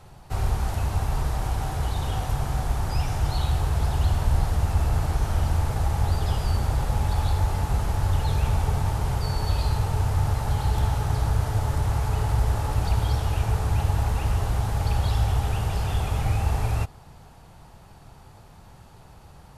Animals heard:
Red-eyed Vireo, Red-winged Blackbird